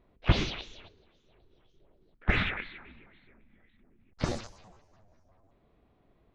Sifi Gun
This was made as more of a sifi air rifle rather than a "laser" pistol. However it can still work both ways. The track has three sound effects. They all have a "similar" sound but some very in pitch or tempo.
air, gun, laser, launcher, pistol, rifle, rocket, sifi